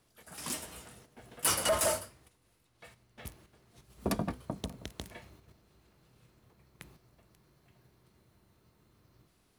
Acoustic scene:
kitchen